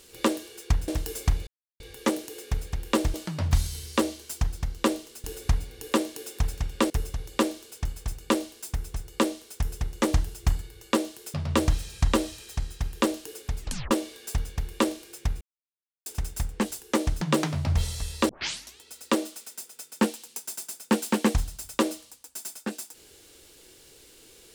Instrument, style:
drum kit, rock